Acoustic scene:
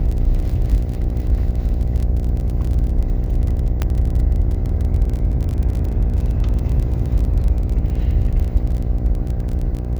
car